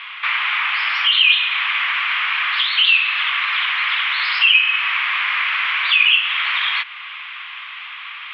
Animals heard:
Ovenbird, Red-eyed Vireo